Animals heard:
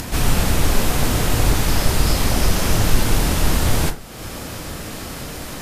Black-throated Blue Warbler